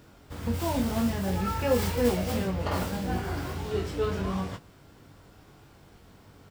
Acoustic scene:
restaurant